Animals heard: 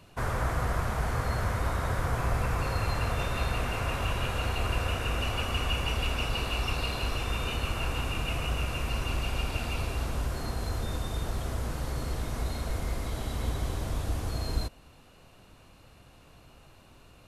Black-capped Chickadee, Northern Flicker